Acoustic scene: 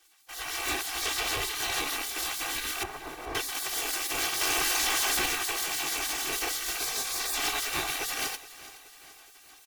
cafe